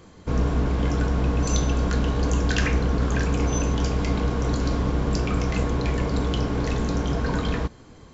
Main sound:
pump